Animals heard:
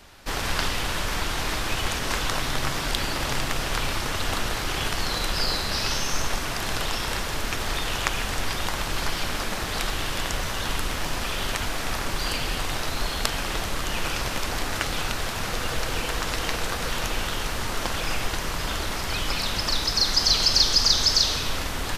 Black-throated Blue Warbler, Eastern Wood pewee, Ovenbird, Red-eyed Vireo